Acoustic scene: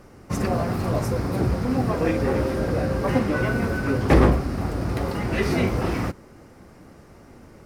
subway